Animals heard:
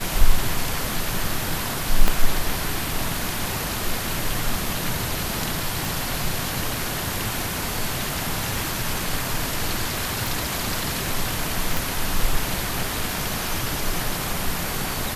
White-crowned Sparrow, unidentified bird